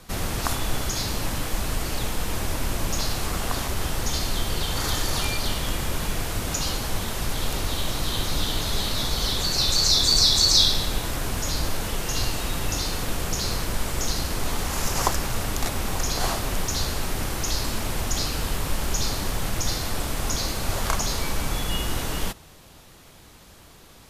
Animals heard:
Hermit Thrush, Least Flycatcher, Ovenbird, Red Squirrel